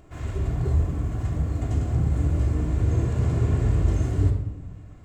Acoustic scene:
bus